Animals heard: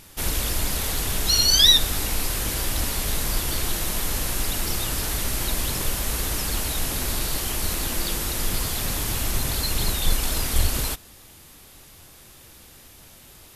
Eurasian Skylark, Hawaii Amakihi